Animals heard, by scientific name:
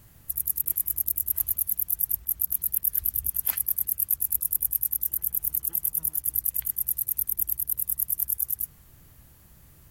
Decticus verrucivorus